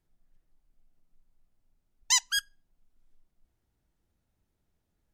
A dog squeaky toy single squeaked.